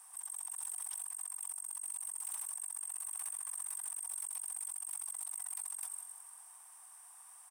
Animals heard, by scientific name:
Pseudochorthippus parallelus